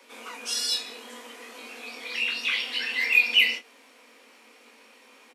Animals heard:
Hawaii Amakihi, Red-billed Leiothrix